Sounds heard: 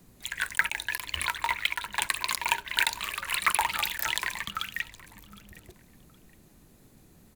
liquid